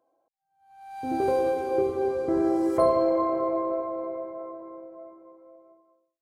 Corporate Rise-and-Hit 02
Corporate Rise-and-Hit logo sound.